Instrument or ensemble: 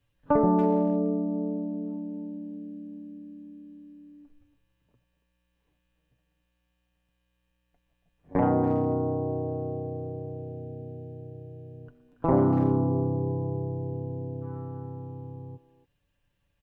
electric guitar